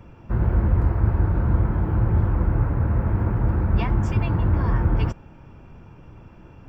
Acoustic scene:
car